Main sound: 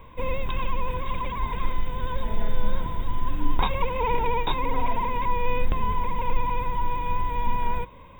mosquito